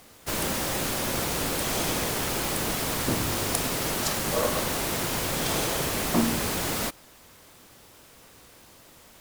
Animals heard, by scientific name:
Poecilimon macedonicus